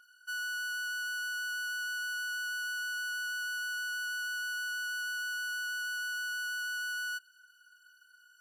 Transistor Organ Violin - F#6
Sample of an old combo organ set to its "Violin" setting.
Recorded with a DI-Box and a RME Babyface using Cubase.
Have fun!